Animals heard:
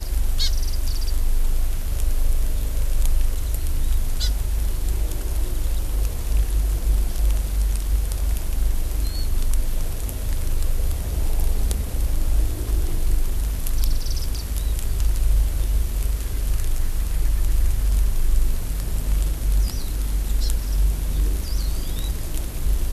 Hawaii Amakihi, Warbling White-eye